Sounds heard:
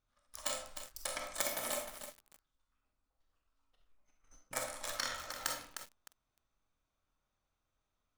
coin (dropping), domestic sounds and home sounds